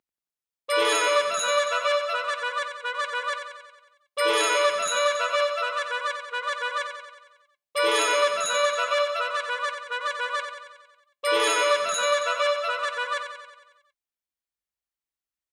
listen for the tiny beeps :BY TALLULAH ABERNATHY